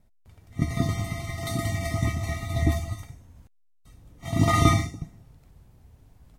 Pipe Drag 01
Heavy steel pipe dragged along the concrete.
Rode M3 > Marantz PMD661.
drag, dragging, grit, gritty, heavy, sarcophagus, scrape, slide, sliding, tomb